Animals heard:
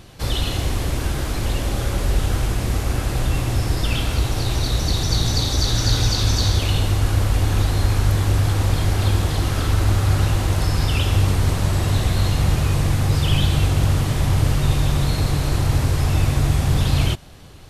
Eastern Wood-Pewee, Ovenbird, Red-eyed Vireo